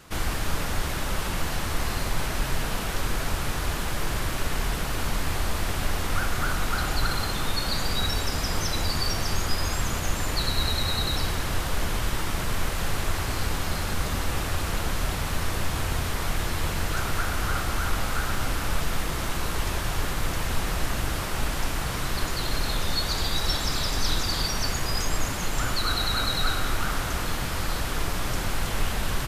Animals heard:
American Crow, Ovenbird, Winter Wren